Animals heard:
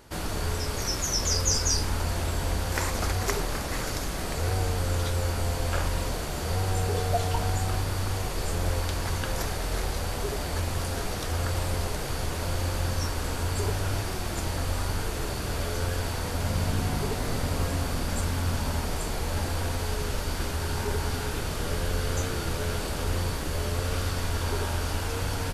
Andean Motmot, Slate-throated Redstart